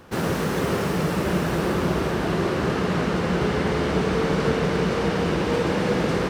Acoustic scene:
subway station